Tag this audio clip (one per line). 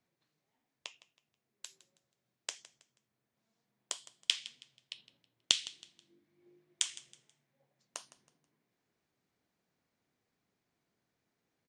animation
clic
click
fingers